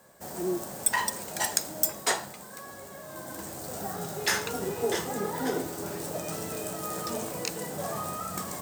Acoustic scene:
restaurant